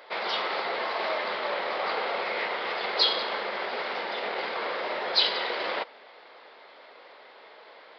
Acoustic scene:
residential area